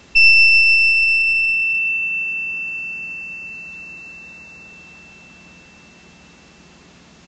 Aud Energy chime high note pure
energetic healing sound